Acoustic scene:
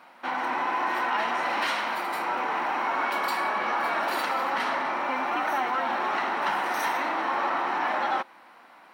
cafe